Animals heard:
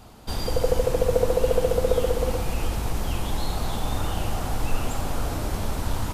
Black-throated Green Warbler, Eastern Wood pewee, Pileated Woodpecker, Scarlet Tanager